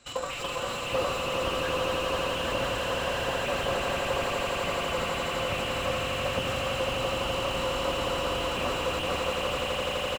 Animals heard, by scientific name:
Boana bischoffi, Boana faber, Sphaenorhynchus surdus